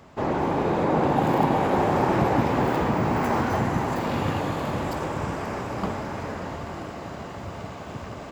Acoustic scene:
street